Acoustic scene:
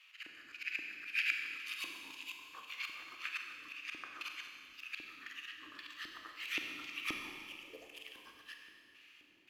restroom